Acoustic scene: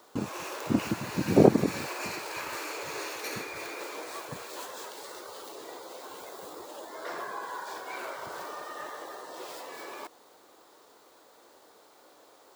residential area